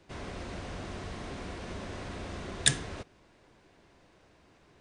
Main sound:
valve